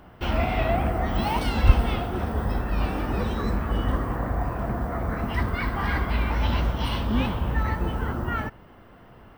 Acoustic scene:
park